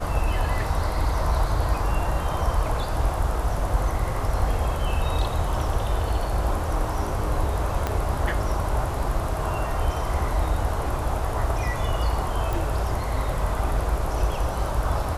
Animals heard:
Gray Catbird, Wood Thrush